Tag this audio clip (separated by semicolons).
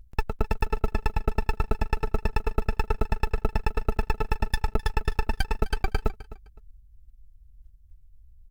psytrance; sci-fi; sound-design; sfx; Psy; synth; effect; psychedelic; fx; digital; synthesis; noise